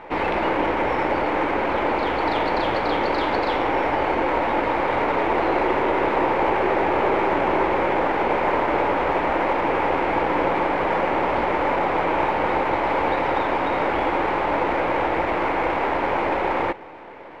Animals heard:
American Goldfinch, Black-throated Green Warbler, Ovenbird